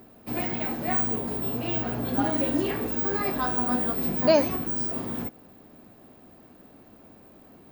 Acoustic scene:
cafe